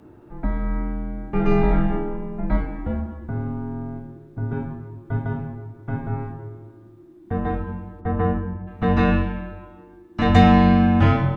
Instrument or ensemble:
solo piano